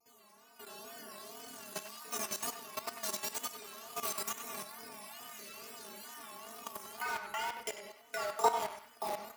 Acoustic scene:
kitchen